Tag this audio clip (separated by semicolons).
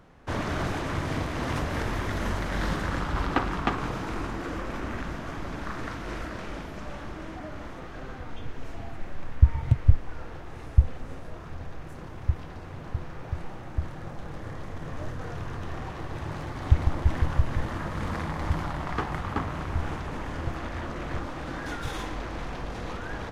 cobblestone; Cusco; People; Peru; Traffic